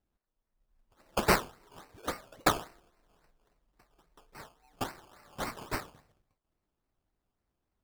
ladder aluminum setup 02
Setting up an aluminium ladder.
hit, clank, clang, ladder, aluminium, metal, metallic, ting, aluminum